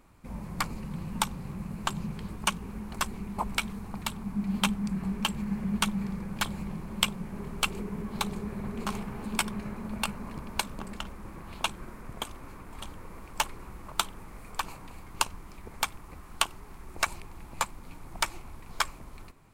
white-cane
Recording of me walking using white cane - a cane for blind and visually impaired which helps to control the environment. I recorded it during the meeting of visually impaired students in Bratislava, Slovakia.